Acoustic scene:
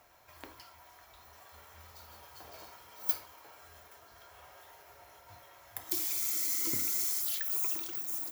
restroom